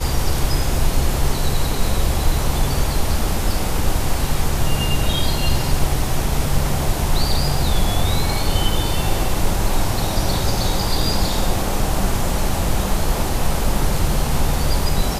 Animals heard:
Eastern Wood pewee, Hermit Thrush, Ovenbird, Winter Wren